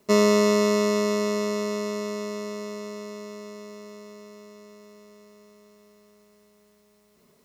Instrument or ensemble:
clavisynth